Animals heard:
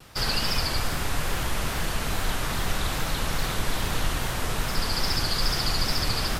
Dark-eyed Junco, Ovenbird